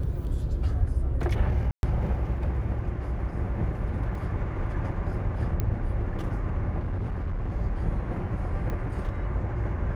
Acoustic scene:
car